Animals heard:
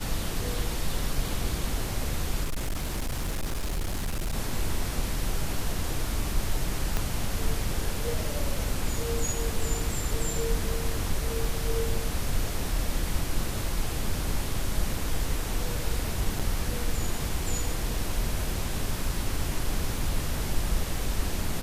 Golden-crowned Kinglet, Mourning Dove, Ovenbird